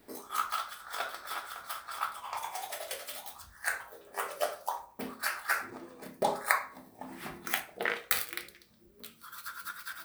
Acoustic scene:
restroom